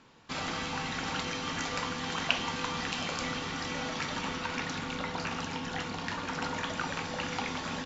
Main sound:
pump